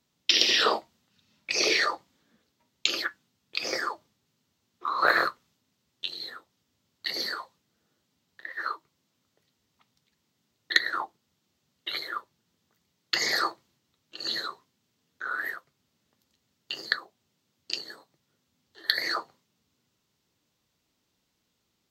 A series of humorous licking sounds.
cartoon, licking, lips, mouth